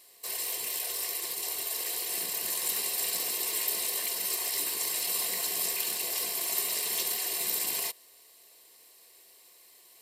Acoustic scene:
restroom